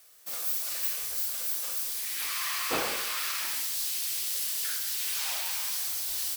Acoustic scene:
restroom